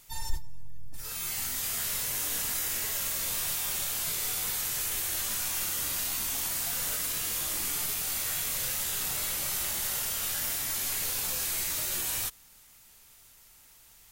dare-26 txt file1
Over 4000 of text files copied to one folder and glued together using command "copy /b *.txt output.raw".
Strongly dehissed, normalized.